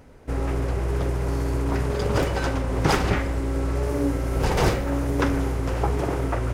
A company is digging up big stones and old movement our street with CAT 312C to add new movement. Has lived with the sounds for about 2 months. Could not resist to record.
With a compressor I keep the peaks down
Recorder F4 Zoom
Microphones 2 CM3 Line Audio
Rycote Stereo Baby Ball´s as windshield
Software Audacity Wavelab